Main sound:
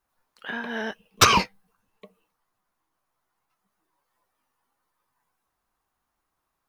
sneeze